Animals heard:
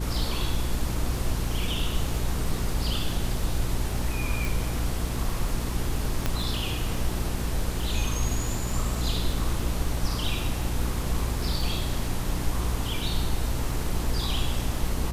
Northern Parula, Red-eyed Vireo